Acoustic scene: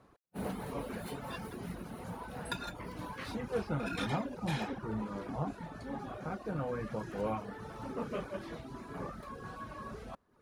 restaurant